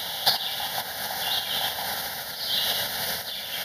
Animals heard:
Red-eyed Vireo